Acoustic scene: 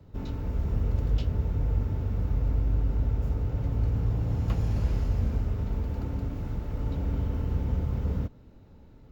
bus